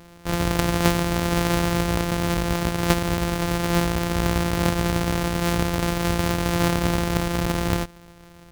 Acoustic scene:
park